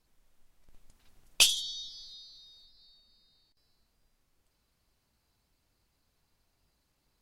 Two swords clashing, use for whatever you would like.